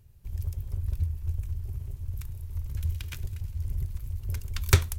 almost clean sound / dry
recorder As I remember on light semi profi microphone, little post production
recorded fire in hearth